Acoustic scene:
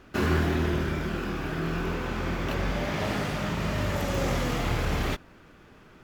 residential area